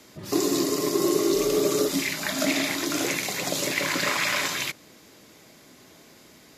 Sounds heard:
running water